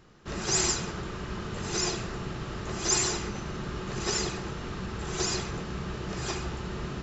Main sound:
slide rail